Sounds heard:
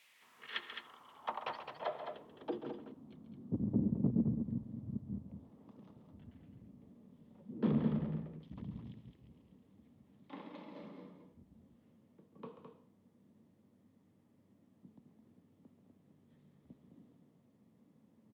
door open close, keychain, light switch